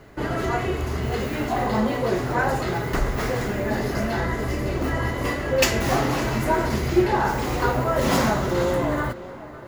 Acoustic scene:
cafe